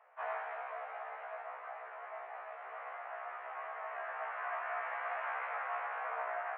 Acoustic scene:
elevator